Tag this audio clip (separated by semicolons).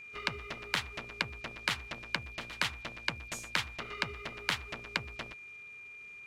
bass; beats; cave; dance; dark; music; sonar; sound; trance